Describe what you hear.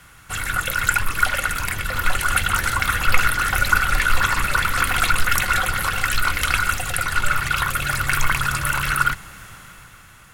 Chiemsee Fraueninsel Frühling Regenrinne
Recorded on Chiemsee's Fraueninsel during a rainy day in spring.
Recording Device: Zoom H4 1st generation w/MD421 emulation.
Editing and normalizing to -3dB using audacity 2.1